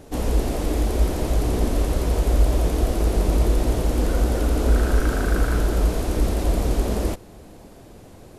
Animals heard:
Downy Woodpecker